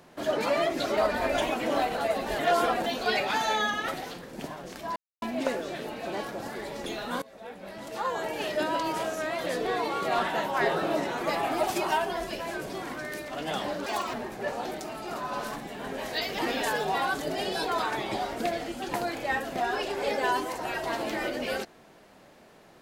GL Hallway 3
Medium/Heavy high school hallway noise in between classes. Mic is moving against the flow of students to give the passing by effect.
betwen-classes, hs, hallway, high-school, students, talking